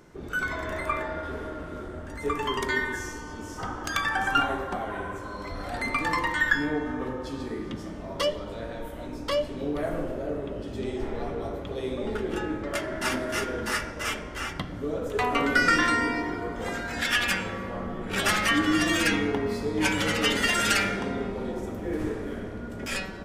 Bienal.SP.08.MaM.031
Me Playing a Smetak instrument…remembering some Micus ambiences.
performance, instrument, playing, sound, musical-instruments, field-recording, museum, ambience